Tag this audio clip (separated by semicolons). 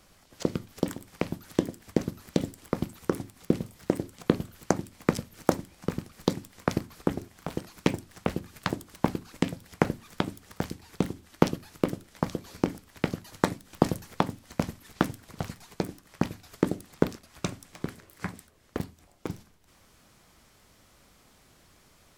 footstep; footsteps; step; steps